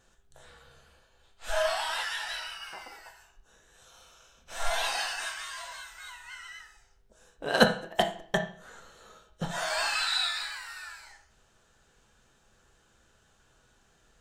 Shakespeares play a death in the play
This sound I recorded , by melodramatically making death sounds into the microphone. I did heavy breathing, wheezy breaths like an asthmatic person or a smoker and I did short pronounced grunts as-well, as if I was getting stabbed. The only editing I did was increase the volume of the track because the original recording was too soft to fully hear.
over, top, Shakespeare, death-Long, death, Melodramatic